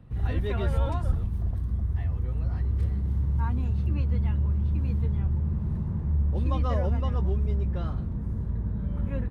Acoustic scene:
car